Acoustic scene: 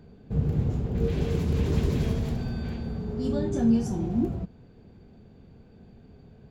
bus